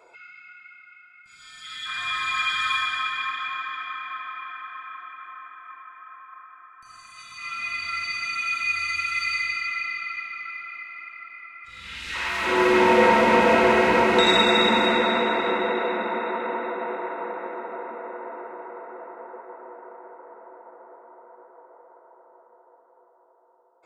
Ghostly Transition 2
A ghostly transition created with modal sound synthesis.
Recorded with Sony Sound Forge 10.
ghost, evil, paranormal, devil, drama, sinister